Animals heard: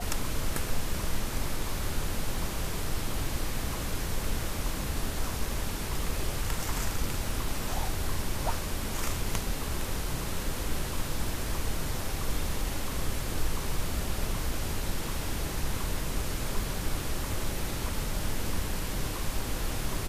Eastern Chipmunk